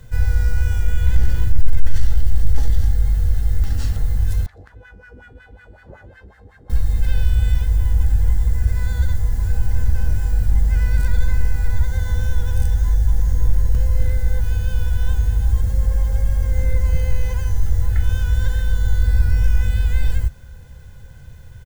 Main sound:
mosquito